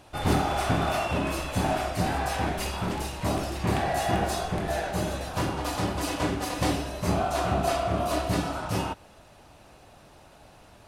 TRATADA190127 0793 organoizada uuuuuu
Radio Talk - Stadium - Recording - Soccer - Ambience
Stadium, Talk, Recording, Radio, Ambience, Soccer